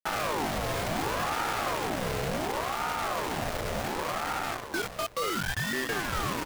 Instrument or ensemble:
solo piano